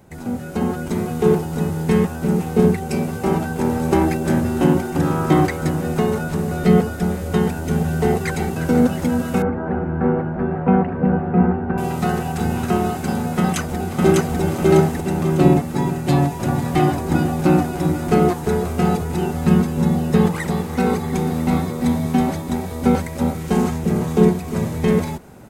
Spanish Guitar Loop
A somewhat Spanish sounding Acoustic Guitar Loop
acoustic, acoustic-guitar, classical, clean, guitar, loop, pluck, plucked, Spanish-guitar, string, strings